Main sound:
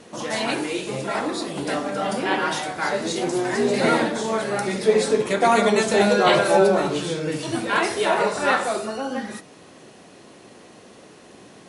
speech